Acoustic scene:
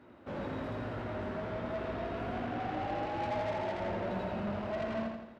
subway station